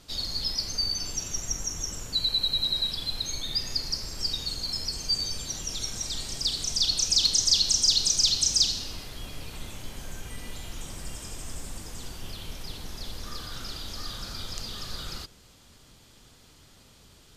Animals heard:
American Crow, Ovenbird, Red-eyed Vireo, Tennessee Warbler, Winter Wren, Wood Thrush